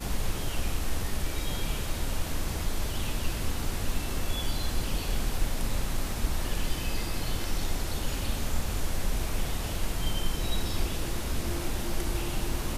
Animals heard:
Black-throated Green Warbler, Hermit Thrush, Red-eyed Vireo